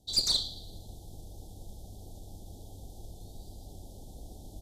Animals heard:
Hermit Thrush, Ovenbird